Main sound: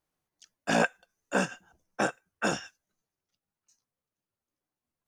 throat clearing